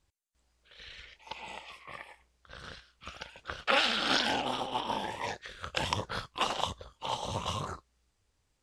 I recorded this trying to resemble a zombie attacking something or someone and starting to devour it.